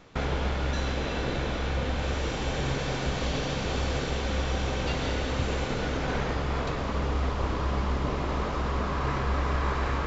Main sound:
fan